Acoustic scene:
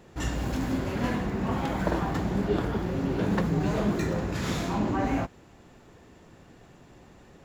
restaurant